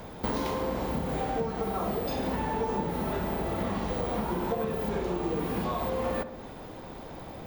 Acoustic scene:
cafe